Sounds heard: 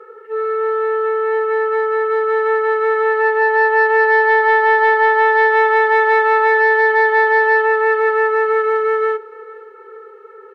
wind instrument and woodwind instrument, musical instrument, music